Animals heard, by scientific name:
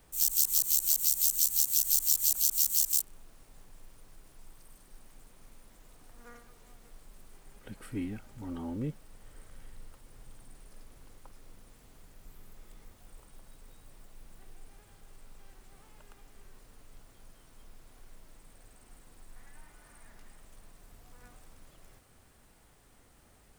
Chorthippus vagans